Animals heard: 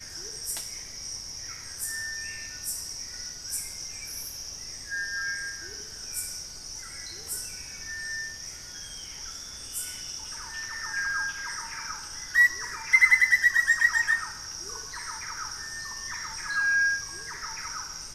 Amazonian Motmot, Black-faced Antthrush, Black-spotted Bare-eye, Hauxwell's Thrush, Thrush-like Wren, White-throated Toucan